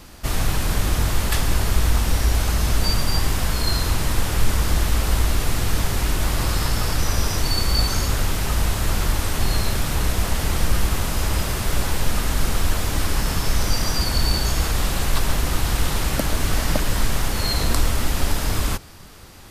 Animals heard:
Black-throated Green Warbler, Hermit Thrush